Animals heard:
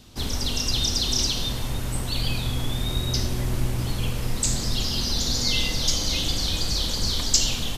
Black-and-white Warbler, Chestnut-sided Warbler, Eastern Chipmunk, Eastern Wood pewee, Hermit Thrush, Ovenbird